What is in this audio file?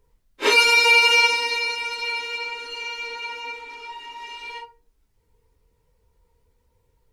Violin - Asharp4 - bad-dynamics-decrescendo
Part of the Good-sounds dataset of monophonic instrumental sounds.
instrument::violin
note::Asharp
octave::4
midi note::58
good-sounds-id::1882
Intentionally played as an example of bad-dynamics-decrescendo